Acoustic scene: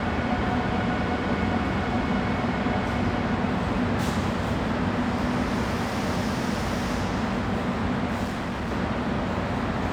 subway station